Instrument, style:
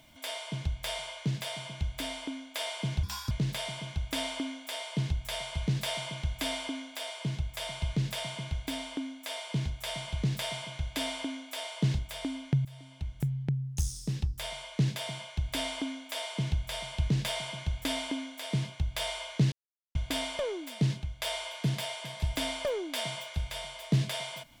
drum kit, afrocuban